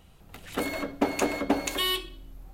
Ticket validation of a Barcelona bus. It's a staff card, so the sound isn't as the regular customers. But, the isolation it's good, bus wasn't running.